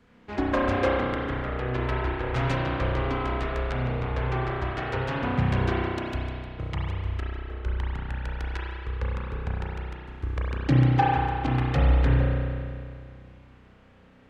Electric Road 2 - Synth Drone Electric Cinematic Music
Abstract, Ambient, Atmosphere, Drone, Electronic, Film, Movie, Music, Pad, Retro, Synth